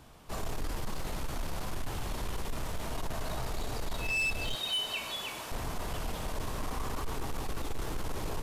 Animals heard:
Hermit Thrush, Ovenbird